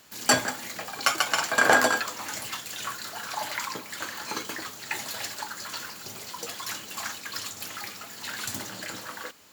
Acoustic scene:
kitchen